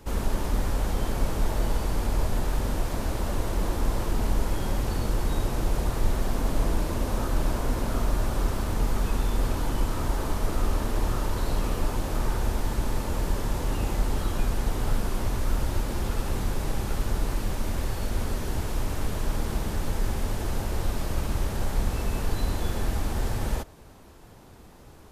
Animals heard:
Hermit Thrush, Red-eyed Vireo